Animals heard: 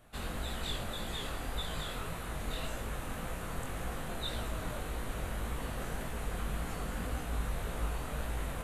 Boat-billed Flycatcher